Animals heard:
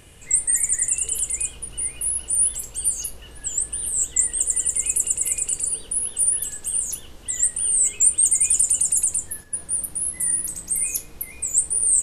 Yellow-backed Oriole, unidentified bird